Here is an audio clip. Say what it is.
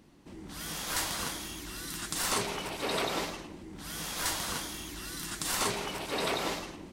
Welding conveyor 4 LOOPs-05
I machine welding and constructing Objects with welding conveyor and Robotic arm and actuators
constructing, factory, I, industrial, machine, machinery, Objects, robotic, welding